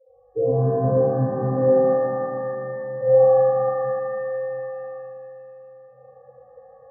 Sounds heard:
keyboard (musical), musical instrument, music